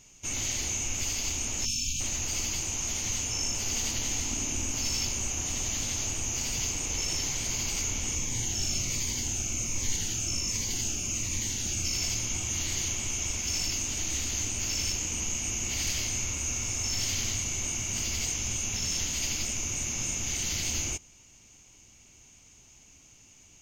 A few minutes of ambiance, mostly crickets and cicadas, at around 10:00 PM on August 10, 2018, recorded in Jamestown, NC with an iPhone 8 and Shure MV88.